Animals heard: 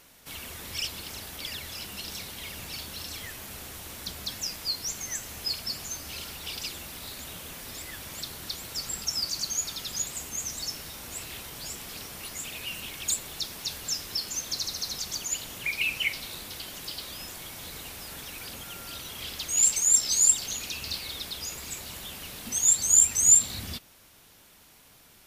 Amethyst Sunbird, Red-cheeked Cordonbleu